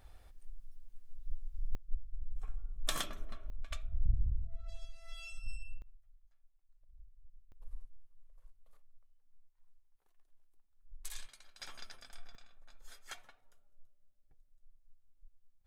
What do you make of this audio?
Metal Door
A wrought iron gate in Tzia